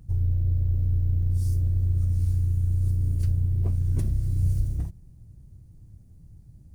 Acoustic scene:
car